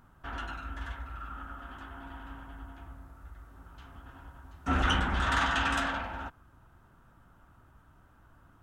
carousel playground piezo
a spinning metal carousel at the playground.
2x piezo-> piezo preamp-> PCM M10.
carousel, merry-go-round, piezo, platform, playground, recording, rotating, stereo